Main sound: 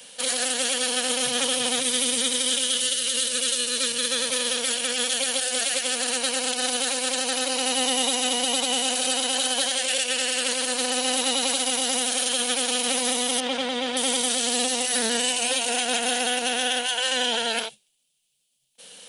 insect buzz